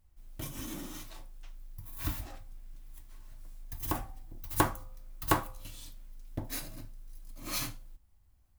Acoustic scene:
kitchen